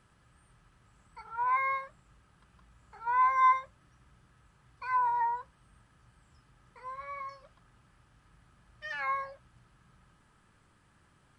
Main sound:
cat meow